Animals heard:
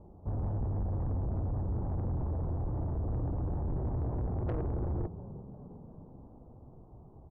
Common Yellowthroat, Gray Catbird